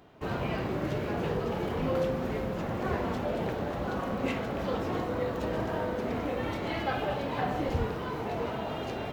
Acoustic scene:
crowded indoor